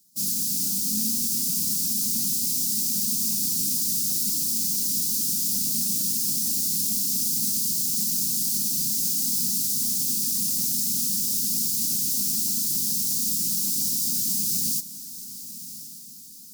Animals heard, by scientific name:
Chorthippus mollis